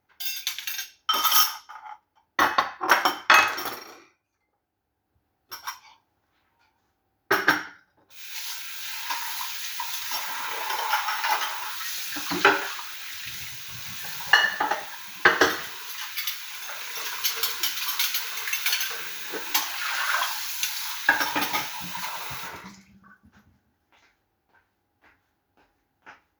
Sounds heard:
cutlery dishes, footsteps, running water